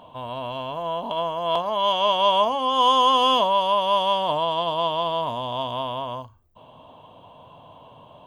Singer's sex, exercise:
male, arpeggios